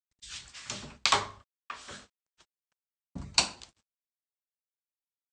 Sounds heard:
door open close, footsteps, light switch